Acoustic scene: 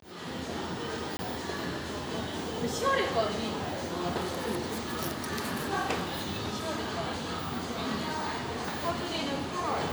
crowded indoor